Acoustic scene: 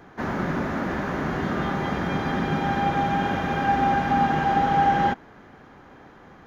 subway station